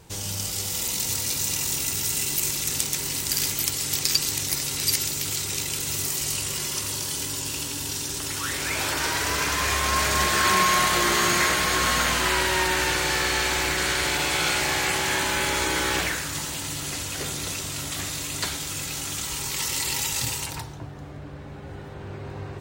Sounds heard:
keychain, microwave, running water, vacuum cleaner